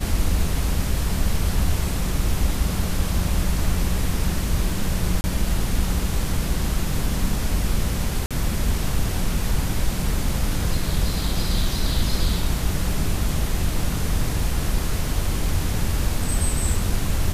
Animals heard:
Golden-crowned Kinglet, Ovenbird